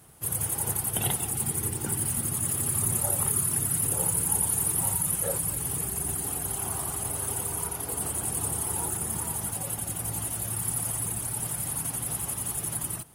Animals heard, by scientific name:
Tettigonia viridissima